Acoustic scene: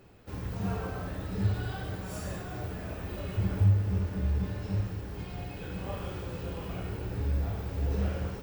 cafe